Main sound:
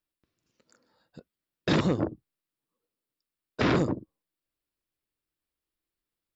cough